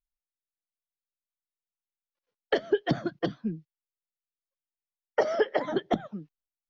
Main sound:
cough